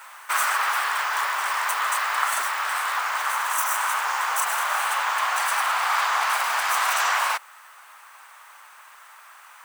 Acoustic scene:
street